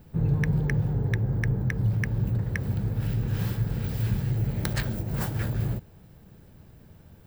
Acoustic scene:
car